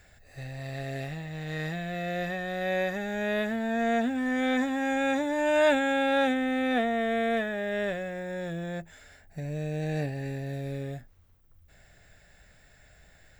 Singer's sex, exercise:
male, scales